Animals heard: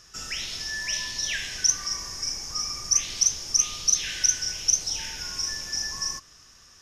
Black-faced Antthrush, Bright-rumped Attila, Screaming Piha